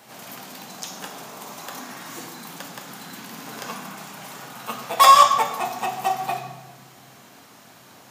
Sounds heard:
chicken and rooster, fowl, livestock and farm animals and working animals, animal